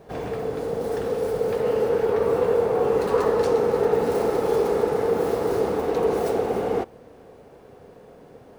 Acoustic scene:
subway station